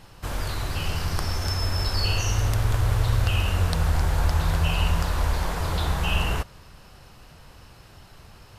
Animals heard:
Black-throated Blue Warbler, Black-throated Green Warbler, Ovenbird, Scarlet Tanager